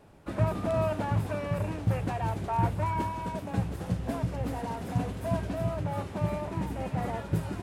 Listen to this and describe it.
marcha estudiantes 30 junio 06 - elementos de la batucada
Desde baquedano hasta la moneda, marcha todo tipo de gente entre batucadas, conversaciones, gritos y cantos, en contra del gobierno y a favor de hermandades varias.
Diversos grupos presentan algún tipo de expresión en la calle, como bailes y coreografías musicales en las que se intercruzan muchos participantes.
Matices de una batucada móvil entre tambores, cajas, cencerros, panderos y platillos. Cantos en megáfono interpretados por los profesores y estudiantes.
batucadas, carabineros, chile, conversaciones, cops, crowd, de, drums, estudiantes, march, marcha, murmullo, protest, protesta, santiago, sniff, tambores